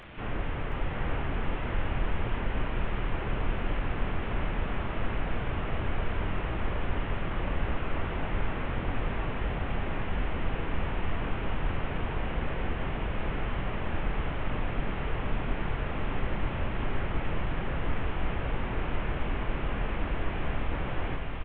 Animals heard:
Blackburnian Warbler